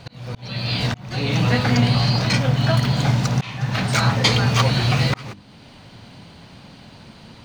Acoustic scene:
restaurant